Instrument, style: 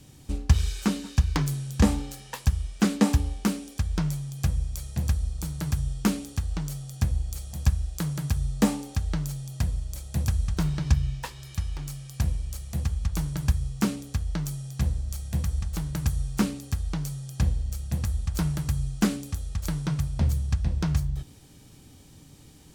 drum kit, jazz